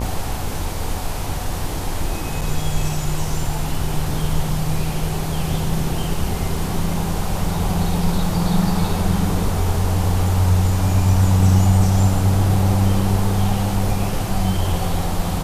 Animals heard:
Blackburnian Warbler, Hermit Thrush, Ovenbird, Scarlet Tanager